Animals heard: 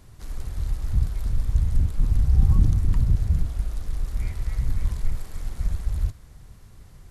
Canada Goose, Mallard